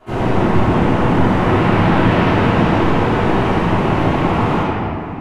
Storm waves breaking on sandy beach in Bournemouth - clean recording
Clean recording with no wind noise of big waves breaking on a sandy beach at night, from a few metres away. Recorded handheld on a Tascam DR-22WL with a Rycote softie in practically windless conditions.
ocean, sea, white-noise, seaside, stereo, wildtrack, big, sandy-beach, clean-recording, coast, tascam, storm, soft, atmos, surf, booming, nature-sounds, beach, sand